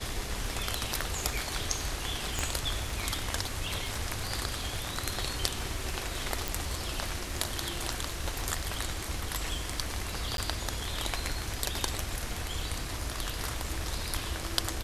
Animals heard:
Eastern Wood-Pewee, Gray Catbird, Red-eyed Vireo